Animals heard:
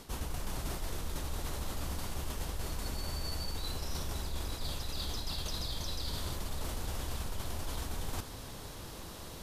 Black-throated Green Warbler, Ovenbird